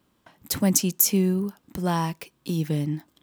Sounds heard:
female speech and woman speaking, speech, human voice